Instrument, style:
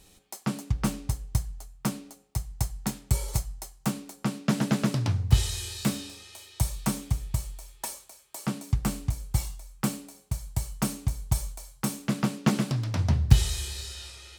drum kit, rock